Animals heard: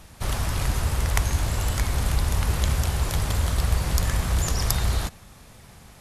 Black-capped Chickadee